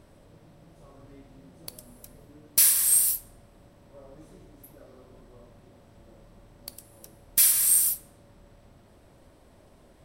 a valve in a scientific lab
lab, valve